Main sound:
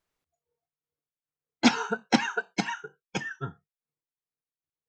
cough